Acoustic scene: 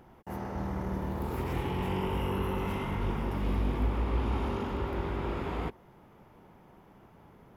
street